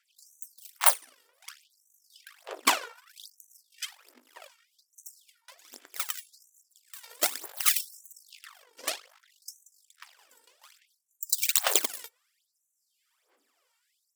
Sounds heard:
footsteps, keychain